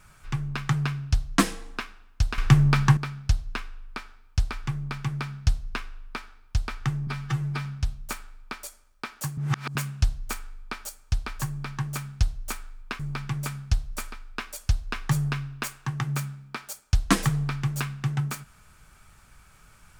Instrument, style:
drum kit, afrocuban